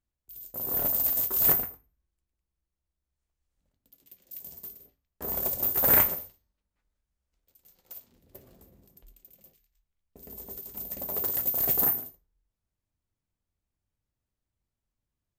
Slow Chain Drops
Me dropping a chain somewhat slowly on a linoleum floor. It starts loud and gets softer. It's also pretty bright, but most of that is around 14k if you want to EQ it out. Recorded with two Kam i2's into a Zoom H4N.